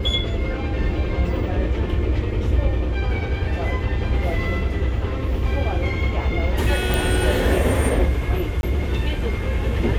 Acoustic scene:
bus